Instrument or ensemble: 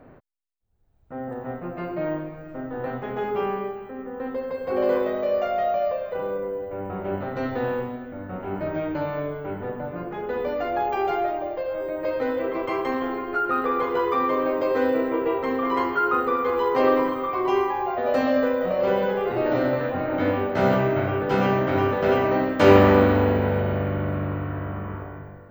solo piano